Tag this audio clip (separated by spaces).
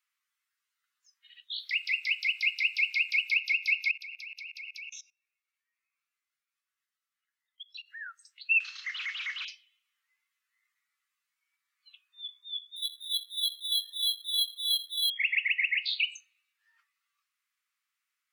birdsong field-recording night spring